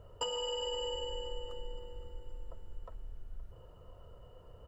Toy records#17-B3-03
Complete Toy Piano samples. File name gives info: Toy records#02(<-number for filing)-C3(<-place on notes)-01(<-velocity 1-3...sometimes 4).
Enjoy!
toypiano, toy, hifi, samples, sample, studio, instrument